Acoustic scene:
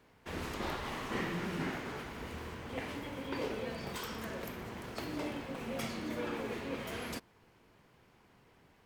subway station